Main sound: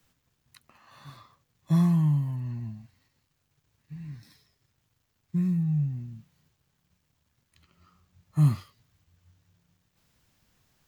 sigh